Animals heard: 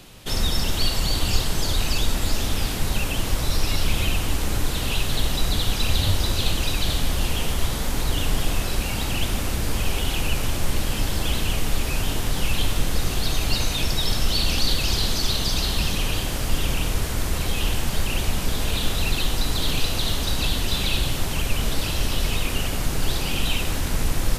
Black-and-white Warbler, Indigo Bunting, Mourning Warbler, Ovenbird, Red-eyed Vireo